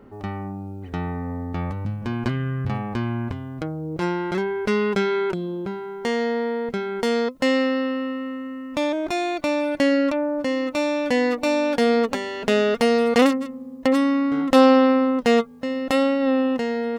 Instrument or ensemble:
acoustic guitar